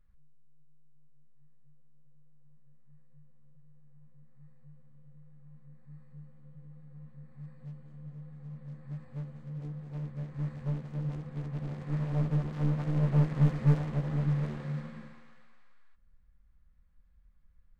Horror Tension Reverse
Cinematic horror sound
Cinematic, haunted, horror, scary, sinister, sound, thrill